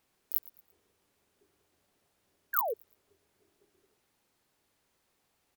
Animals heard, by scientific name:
Phaneroptera nana